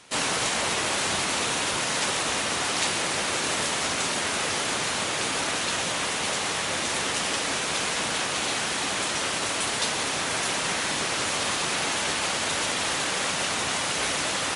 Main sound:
rain